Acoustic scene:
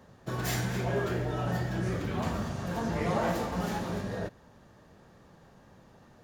restaurant